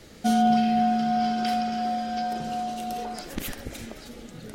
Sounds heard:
bell